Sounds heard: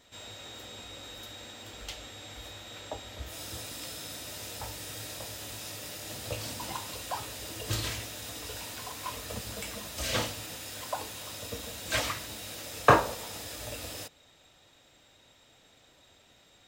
cutlery dishes, footsteps, running water, vacuum cleaner